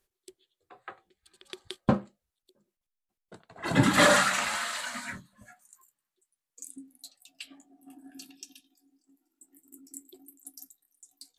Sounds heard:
running water, toilet flushing